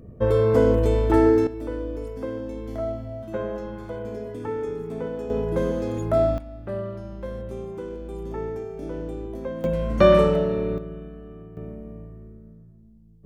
A Minor intro
Slow 4 bar A minor resolving to D maj, piano, synth and 2 guitars, fade out
intro, movie